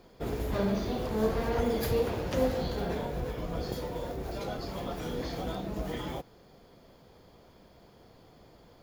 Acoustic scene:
crowded indoor